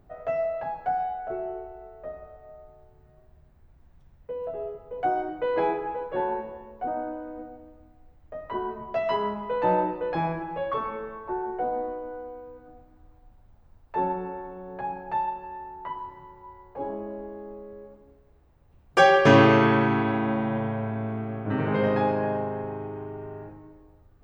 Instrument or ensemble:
solo piano